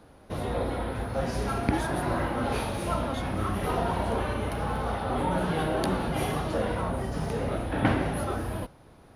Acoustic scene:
cafe